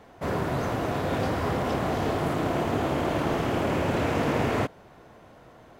streetlife butane salesman 1
Street salesman of butane gas cylinders (Barcelona). Recorded with MD Sony MZ-R30 & ECM-929LT microphone.
street, salesman